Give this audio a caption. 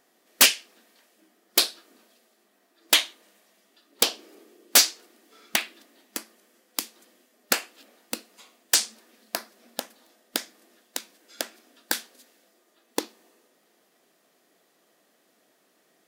slap slaps hit punch punches foley
hit, slaps, punch, punches, slap